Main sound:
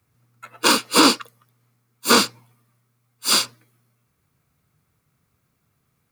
sniff